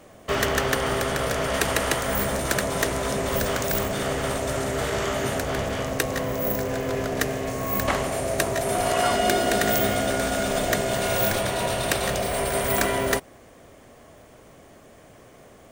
city buzz noise